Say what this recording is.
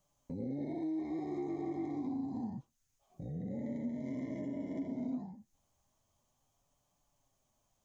monster growl 2
animal, beast, beasts, big, creature, creatures, growl, growls, horror, monster, noises, roar, scary